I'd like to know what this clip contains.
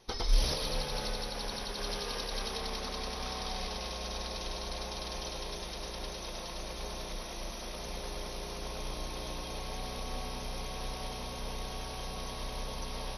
Stsrting a 280 HP 6 cyl motor. After about 1 minute the computer regulation lowers the rpm to an idling rpm.
motor, Benz